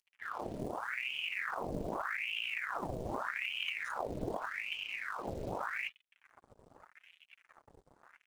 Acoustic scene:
car